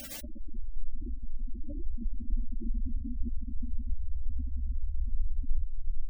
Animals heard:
American Crow, American Robin, Chestnut-sided Warbler, Pine Warbler